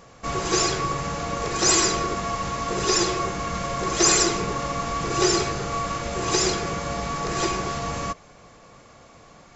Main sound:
slide rail